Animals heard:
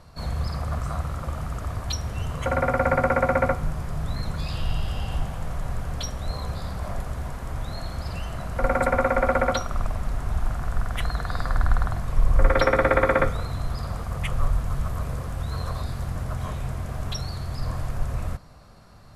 Common Grackle, Eastern Phoebe, Red-winged Blackbird, unidentified bird